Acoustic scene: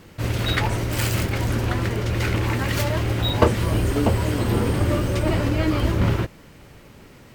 bus